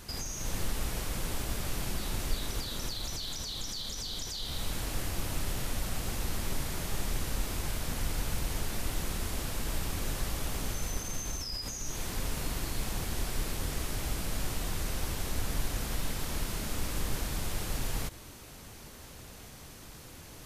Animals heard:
Black-throated Green Warbler, Ovenbird